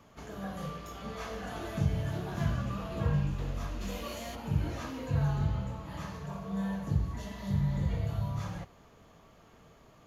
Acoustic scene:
cafe